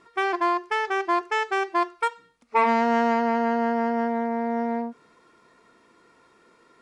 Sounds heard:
wind instrument and woodwind instrument, musical instrument, music